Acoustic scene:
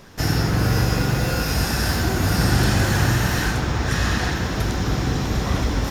residential area